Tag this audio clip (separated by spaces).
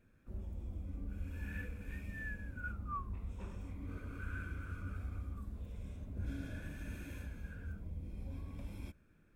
naturaleza sonoros viento